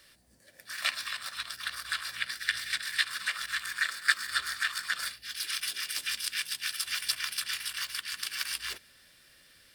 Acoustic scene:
restroom